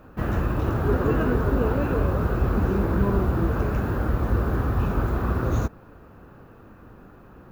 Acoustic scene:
residential area